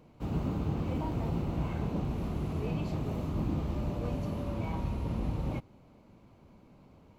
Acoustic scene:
subway